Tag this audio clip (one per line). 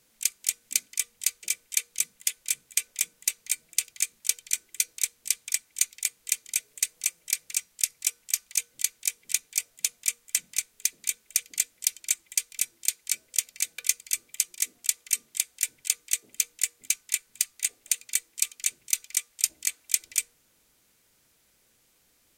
clock
machine
tick-tock
tic-tac
time